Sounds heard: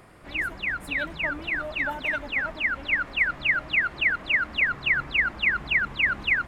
alarm